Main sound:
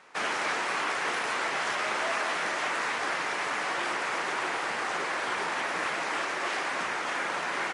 clapping